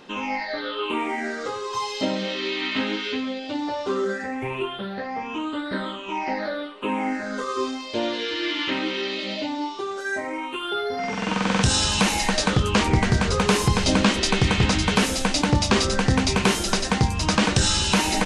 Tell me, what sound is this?
side stepping
a small bit of a song that i made that i think sounds cool with beat programed on reasons redrum with phased piano and strings.